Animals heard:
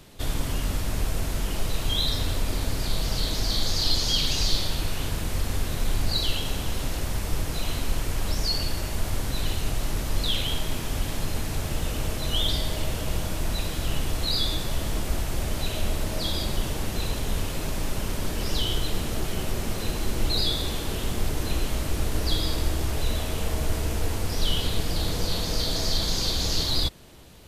Blue-headed Vireo, Ovenbird